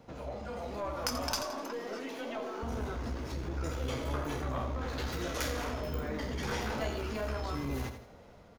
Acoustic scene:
restaurant